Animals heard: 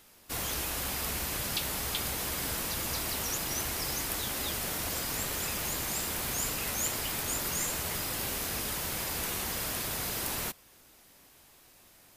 Red-cheeked Cordonbleu